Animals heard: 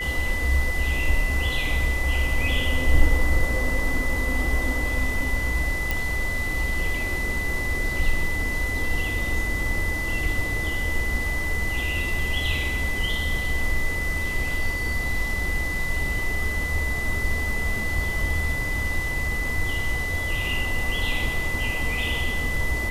Black-throated Green Warbler, Eastern Wood pewee, Red-eyed Vireo, Scarlet Tanager